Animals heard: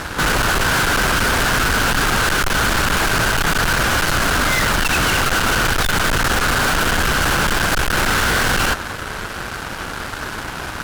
Apapane